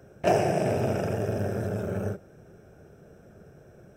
Goblin Snarl
Goblin monster attacking, threatening the RPG player character in a video game sound effect.
aggressive, angry, bark, barking, beast, creepy, dink, dog, enemy, freedink, game, goblin, growl, growling, monster, roar, role-playing, rpg, scream, snarl, snarling, video-game